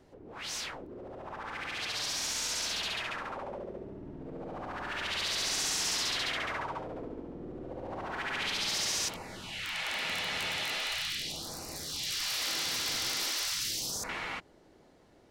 Square sound (400 hertzes) deformed by wahwah, phaser, flat in, flat out, giving a futuristic aspect
future, sound, square